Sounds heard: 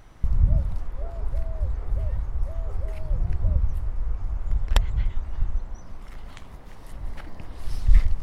bird, wild animals, animal